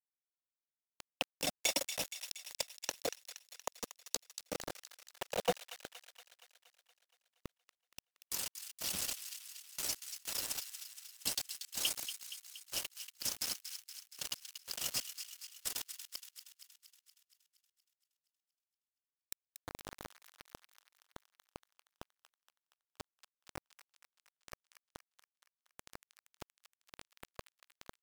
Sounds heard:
cutlery dishes, microwave, running water